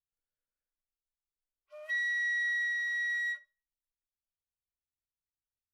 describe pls
Flute - Asharp5 - bad-attack
Part of the Good-sounds dataset of monophonic instrumental sounds.
instrument::flute
note::Asharp
octave::5
midi note::70
good-sounds-id::3093
Intentionally played as an example of bad-attack